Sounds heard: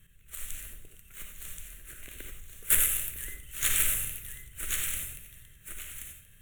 walk and footsteps, bird, wild animals, animal